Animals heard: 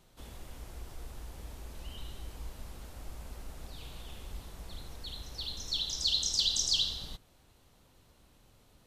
Blue-headed Vireo, Ovenbird